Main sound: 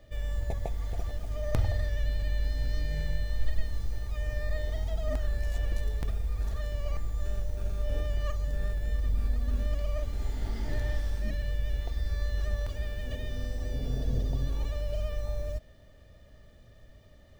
mosquito